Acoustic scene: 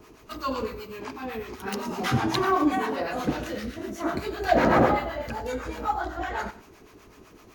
restaurant